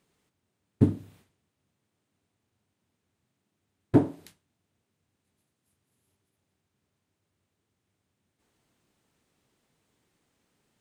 Objects Falls Table
Many sounds of objects falling in a table. Open a drawer and looking for papers. Binaural sensation. If you like it or it helps you in some ways, please give me stars :)